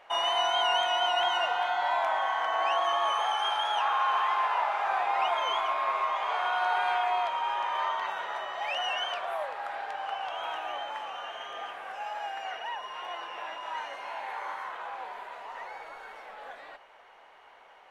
crowd ext cheering whistling crazy
cheering, ext, crowd, crazy, whistling